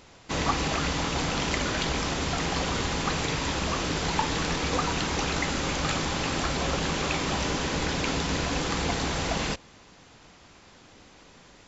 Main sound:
pump